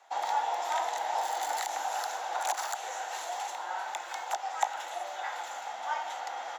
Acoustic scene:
crowded indoor